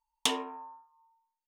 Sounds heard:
snare drum, drum, percussion, musical instrument, music